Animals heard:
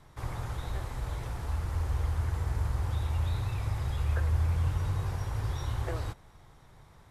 American Robin, Eastern Towhee